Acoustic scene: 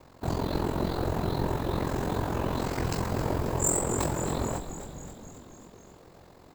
park